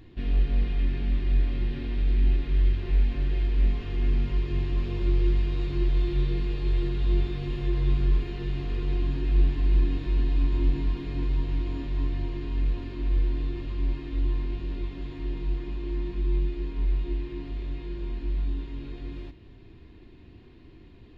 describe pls
Ambient Wave 37
Sound-Design, Drums, Drone, Ambient, Loop, commercial, Piano, Atmosphere, Looping, Ambiance, Cinematic